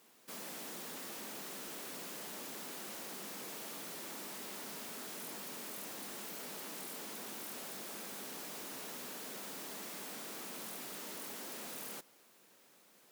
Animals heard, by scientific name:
Barbitistes ocskayi